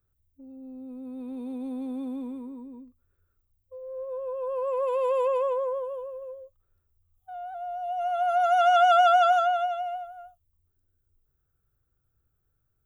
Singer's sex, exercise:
female, long tones